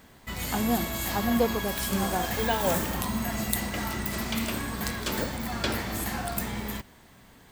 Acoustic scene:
restaurant